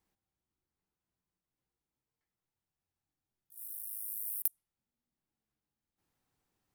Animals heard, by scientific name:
Acrometopa servillea